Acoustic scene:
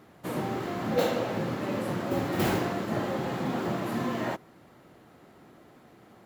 crowded indoor